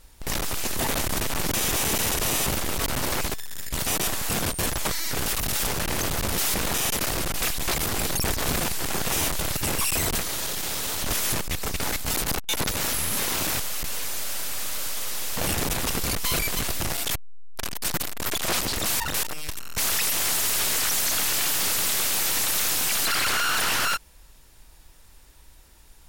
Raw Data 9
Various computer programs, images and dll/exe files opened as Raw Data in Audacity.
annoying, audacity, computer, data, electronic, glitch, noise, processed, raw, raw-data, sound-experiment, static